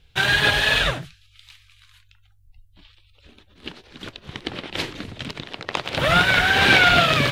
my Hama CC 614L shredding two sheets of paper, with paper rustling
paper, shredder, trashcan